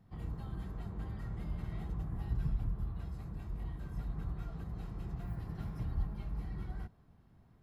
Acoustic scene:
car